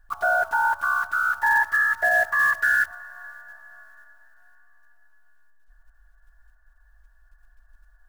Weird phone tones through vocoder